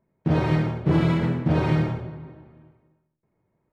Stereotypical drama sounds. THE classic two are Dramatic_1 and Dramatic_2 in this series.